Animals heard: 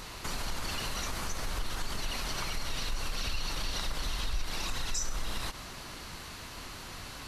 Orange-fronted Parakeet, Rufous-capped Warbler